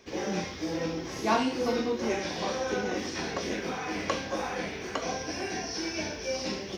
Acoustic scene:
restaurant